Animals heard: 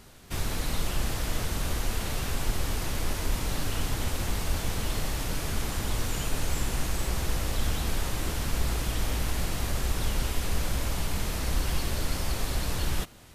Blackburnian Warbler, Common Yellowthroat